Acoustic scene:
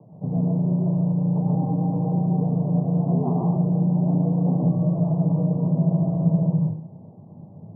car